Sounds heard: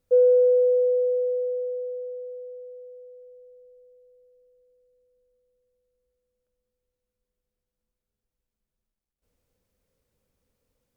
mallet percussion, percussion, musical instrument, music